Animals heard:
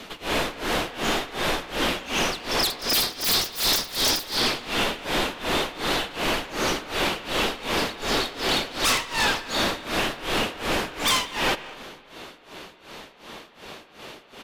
Black-capped Chickadee, Ovenbird, Red-eyed Vireo, Yellow-bellied Sapsucker